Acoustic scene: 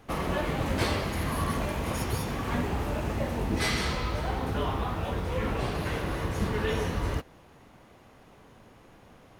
subway station